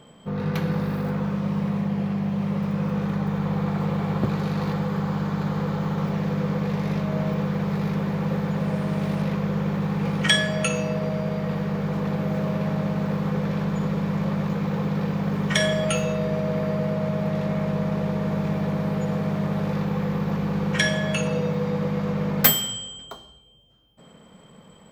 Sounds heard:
bell ringing, microwave